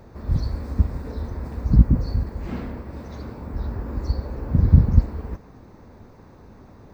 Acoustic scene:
residential area